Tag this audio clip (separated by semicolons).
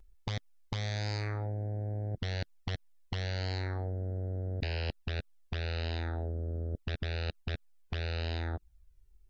loop; dance; bass; techno; electro; electronic; synth; trance